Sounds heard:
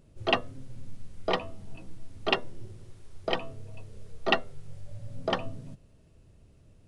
tick-tock, clock, mechanisms